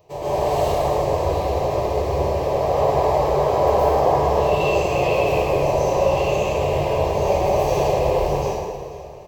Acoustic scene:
subway station